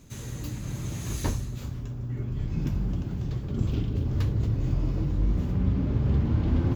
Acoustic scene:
bus